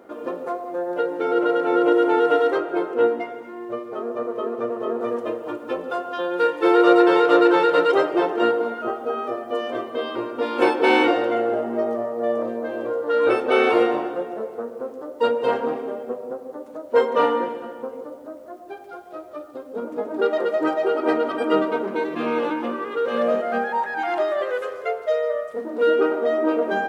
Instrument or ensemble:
wind octet